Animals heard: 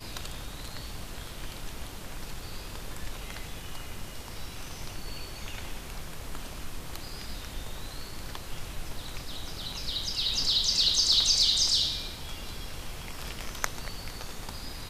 Black-throated Green Warbler, Eastern Wood pewee, Hermit Thrush, Ovenbird, Red-eyed Vireo, Scarlet Tanager